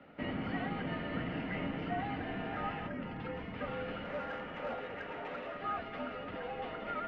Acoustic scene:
car